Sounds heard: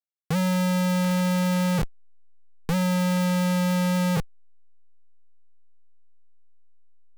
telephone, alarm